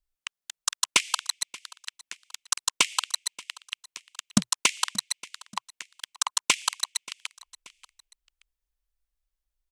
GlitchDybDrum2 130bpm
ABleton Live Synthesis
loop, glitch, drum